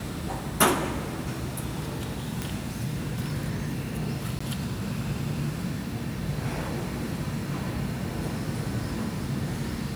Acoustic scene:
residential area